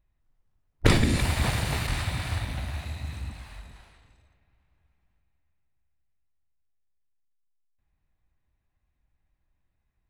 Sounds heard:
boom, explosion